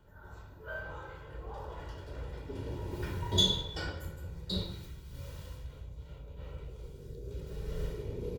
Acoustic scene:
elevator